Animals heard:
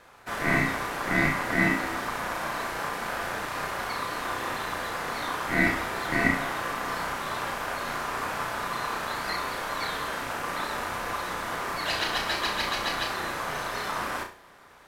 American Robin, Common Raven, Steller's Jay, Yellow-rumped Warbler